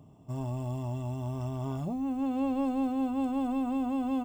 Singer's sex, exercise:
male, long tones